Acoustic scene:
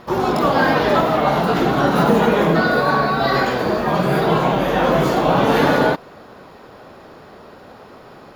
restaurant